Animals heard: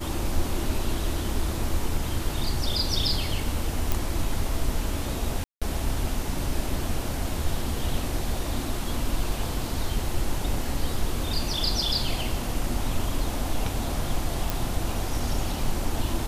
Mourning Warbler, Red-eyed Vireo